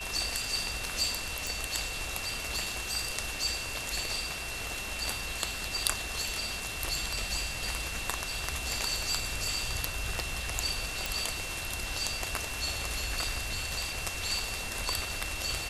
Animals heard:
American Robin